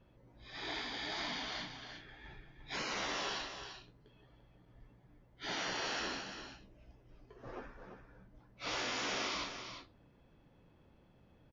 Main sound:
sniff